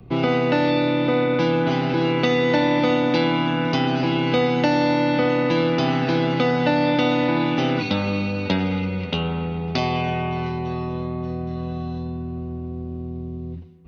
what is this
indie riffin 101bpm
recorded with cheap guitar. please use in your samples or something else
bye
guitar, indie, pling, plong, riff, rock